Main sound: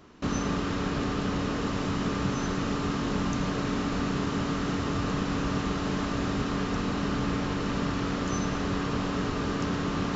pump